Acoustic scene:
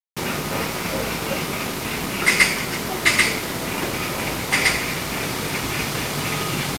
park